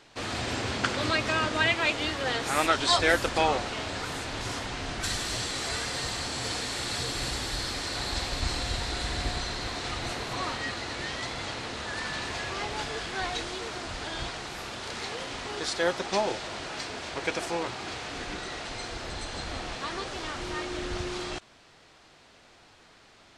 On the ferris wheel at Wonderland Pier in Ocean City recorded with DS-40 and edited and Wavoaur.